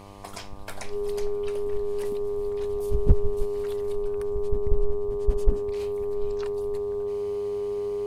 Dog eating and drinking - Tascam DR40
My dog drinking and eating dog food from her bowl. Close recording with Tascam DR-40.
dog, eating-dog, field-recording, bernese-mountain, dog-food